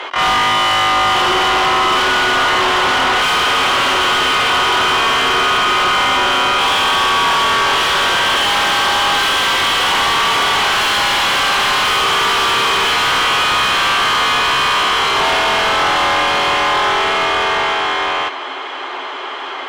Processed Prepared Piano 2
Created in u-he's software synthesizer Zebra, recorded live to disk in Logic, processed in BIAS Peak.
abstract, metallic, prepared-piano, processed, synthesized